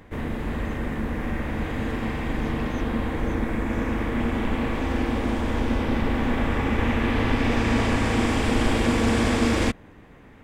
Henkilöauto, tulo asfaltilla / A car approaching, stopping, shutting down, car door, Citroen 2 CV, a 1981 model
Citroen 2 CV, vm 1981, rättisitikka. Lähestyy hitaasti asfaltilla, pysähtyy lähelle, moottori sammuu, auton ovi auki ja kiinni. (Citroen 2 CV 6, 4-taht. , 0, 6 l, 28 hv).
Paikka/Place: Suomi / Finland / Vihti
Aika/Date: 09.08.1995
Finnish-Broadcasting-Company, Field-Recording, Yle, Finland, Autoilu, Auto, Soundfx, Yleisradio, Cars, Motoring, Autot, Tehosteet, Suomi